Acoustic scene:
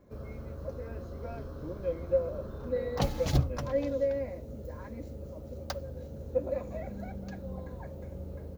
car